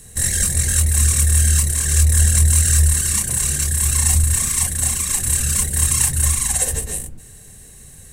A recording of a broken elliptical exercise machine. Recorded with a Zoom H4 on 27 May 2013 in Neskowin, OR, USA.